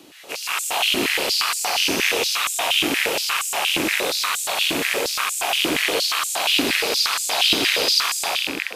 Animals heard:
Black-throated Blue Warbler, Ovenbird, Red-eyed Vireo